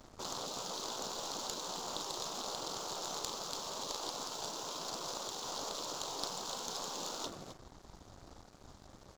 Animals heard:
unidentified bird